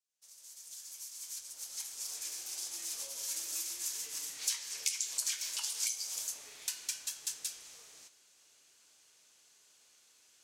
Perception of the sound: The process of cleaning toilet with a brush.
How the sound was recorded: Using a portable recorder (Zoom h2-stereo),with the recorder in one hand recording the brushing of the toilet.
where it was recorded? UPF Communication Campus taller's male bathroom, Barcelona, Spain.